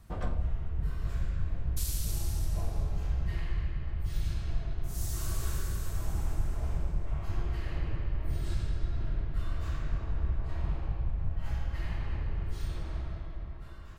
Factory environment mix
For a podcast intro, I was asked to design an audio environment sounding like a factory. It's fairly simple, and is only meant to begin painting a mental picture for a few seconds before it gets overpowered by other effects, VO, and the intro music.
Sources:
bunker, environment, factory, industrial, machine, machinery, mechanical, plant